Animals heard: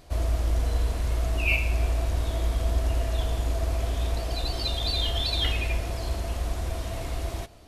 Veery